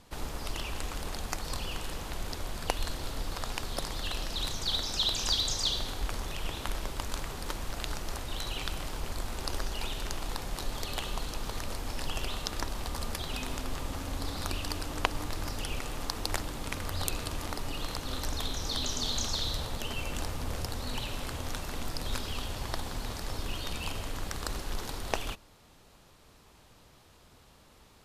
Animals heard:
Ovenbird, Red-eyed Vireo